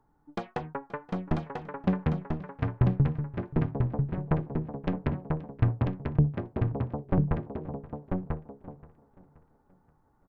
Playground Runaround
This sound was made in FL studio for a video game with an 8-Bit style. It's fast-paced and very retro sounding. Gives a good lively 80s or 90s vibe